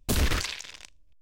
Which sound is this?
GROSS IMPACT
A heavy crushing gore effect, most suited to vehicular assault or if you use the tape effect, it works very well as a bullet impact.
crush, gore, heavy, impact, smack, thud